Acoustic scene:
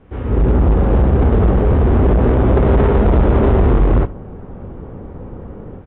street